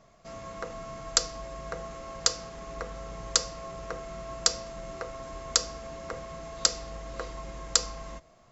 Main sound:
valve